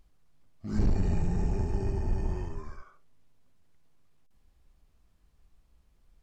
Deep Monster Roar 2
A deep roar a monster would make.